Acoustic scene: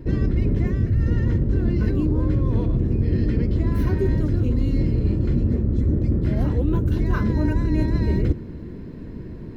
car